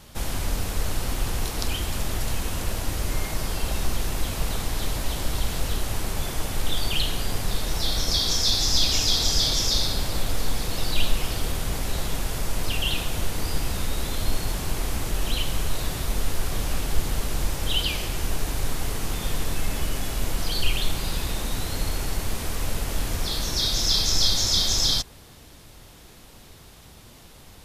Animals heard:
Eastern Wood pewee, Hermit Thrush, Ovenbird, Red-eyed Vireo